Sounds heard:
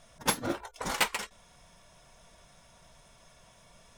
tools